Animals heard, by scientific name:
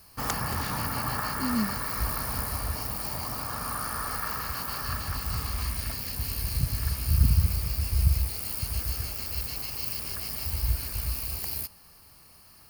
Gampsocleis glabra